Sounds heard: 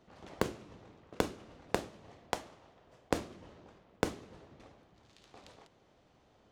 fireworks, explosion